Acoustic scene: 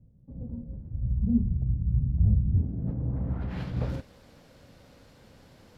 elevator